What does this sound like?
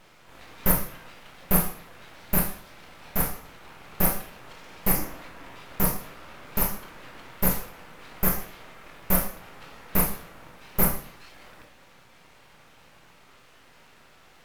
bird chirps + other bird calls (Coot) and noise of a machine in the distance. ME66 + MKH30 mics to Shure FP24 and Iriver H120, M/S decoded